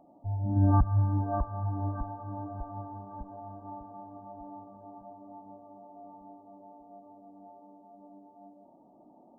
KFA21 100BPM
A collection of pads and atmospheres created with an H4N Zoom Recorder and Ableton Live
ambience, atmospheric, calm, chillout, chillwave, distance, electronica, euphoric, far, melodic, pad, polyphonic, soft, spacey, warm